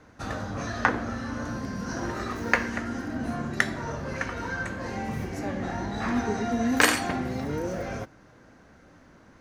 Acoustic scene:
restaurant